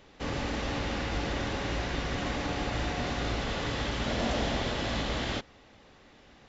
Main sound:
fan